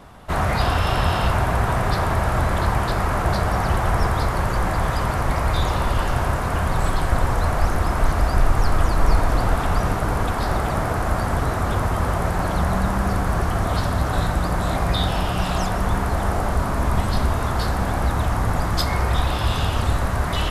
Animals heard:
American Goldfinch, American Robin, Common Grackle, Red-winged Blackbird, unidentified bird